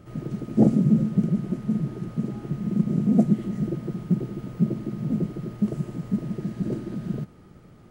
Sounds leading up to the birth of a baby recorded with DS-40.